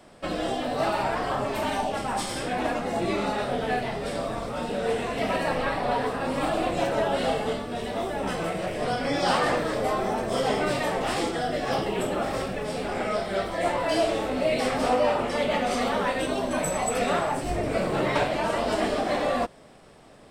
I recorded this sound in a tapas bar in Andalusia (Orgiva in Sierra Nevada) early afternoon. There were approx. one hundred people having a lunch break. Recorded using Marantz Professional Solid State recorder PM661 and Rode NTG-3 Microphone.
Espana, talking, crowd, Spain, Andalusia